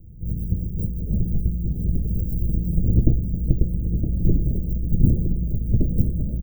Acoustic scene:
kitchen